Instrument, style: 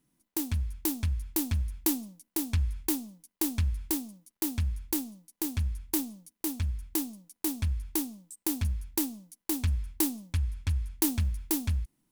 drum kit, latin